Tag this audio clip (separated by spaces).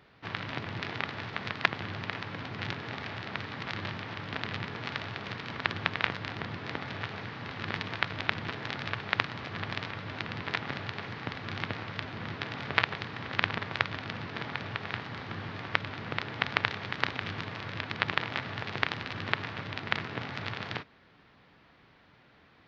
ambiance ambience ambient atmosphere background background-sound crackle general-noise loop noise static vhs vhs-hum vinyl white-noise